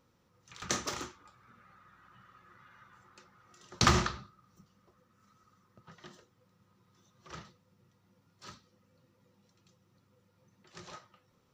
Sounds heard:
window open close